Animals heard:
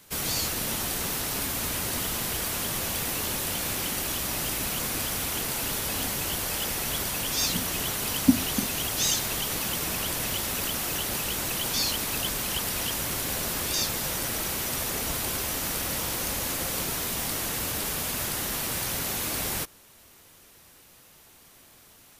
Eastern Violet-backed Sunbird